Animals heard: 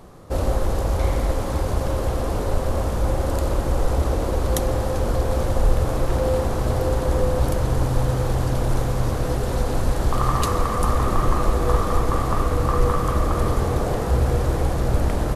Yellow-bellied Sapsucker